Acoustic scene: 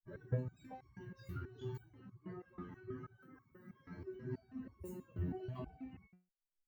subway